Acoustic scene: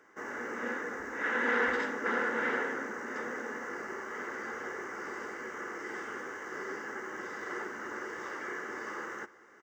subway